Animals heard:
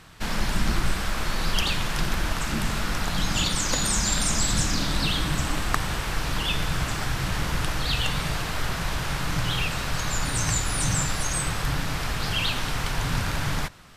Blackburnian Warbler, Ovenbird, Red-eyed Vireo